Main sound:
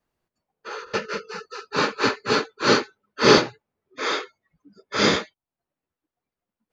sniff